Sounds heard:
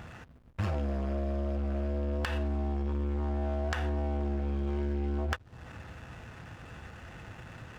musical instrument, music